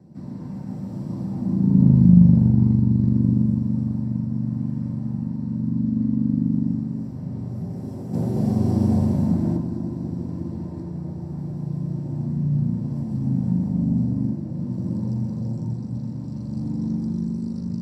Field and Traffic
I think this was in Huntington Beach. A nice quiet field with light street traffic in the background.